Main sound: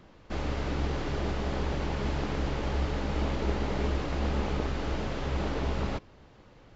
fan